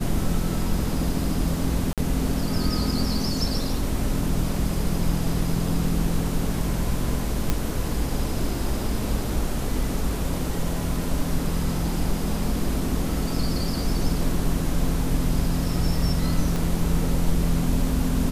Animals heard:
Black-throated Green Warbler, Dark-eyed Junco, Yellow-rumped Warbler